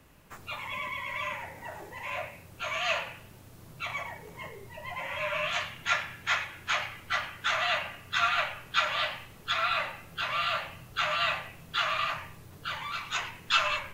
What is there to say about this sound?
Calls of an urban fox, recorded at 1:10am in Portsmouth UK with a One Plus 6 mobile.